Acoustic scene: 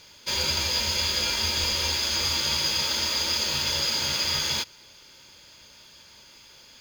restroom